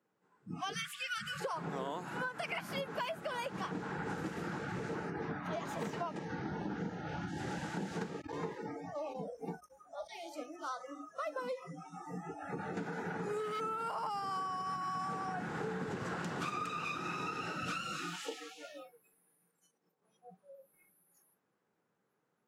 carousel, train, carriages, in line at an amusement park, holiday wine, walk, market, mall, Poland
amusement, carousel, carriages, holiday, line, mall, market, park, Poland, train, walk, wine